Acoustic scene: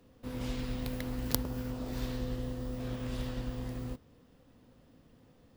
elevator